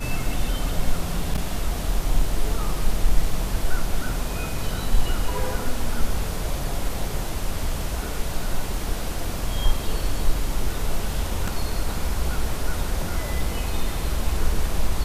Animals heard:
American Crow, Hermit Thrush